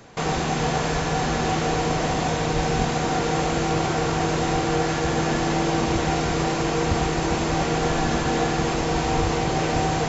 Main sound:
fan